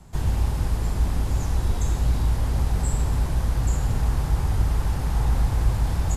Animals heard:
unidentified bird